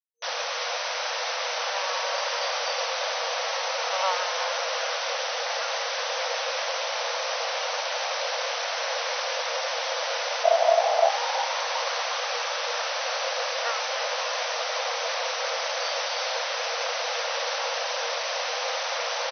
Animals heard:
Yellow-rumped Warbler